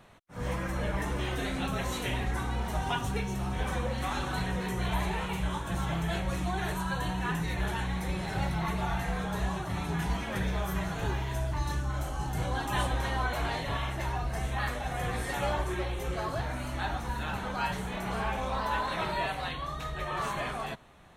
crowd - bar 1
crowd - bar - electric bicycle vancouver